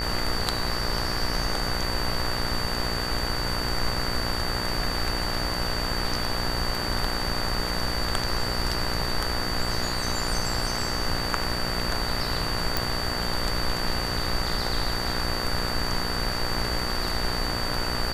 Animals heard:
American Goldfinch, Black-throated Blue Warbler, Blackburnian Warbler, Ovenbird, Pine Warbler